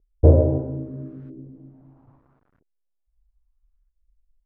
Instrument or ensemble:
frame drum